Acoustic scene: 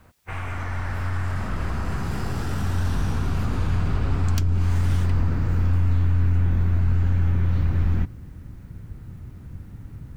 street